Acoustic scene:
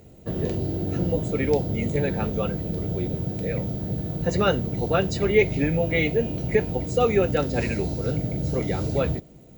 car